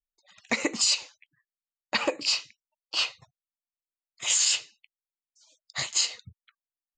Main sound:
sneeze